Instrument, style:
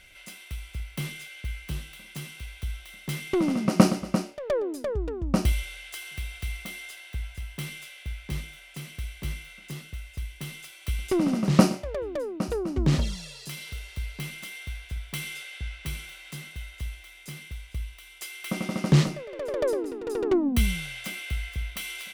drum kit, latin